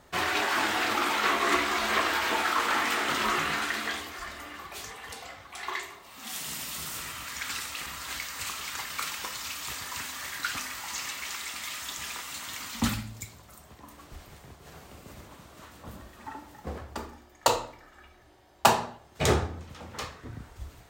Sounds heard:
door open close, light switch, running water, toilet flushing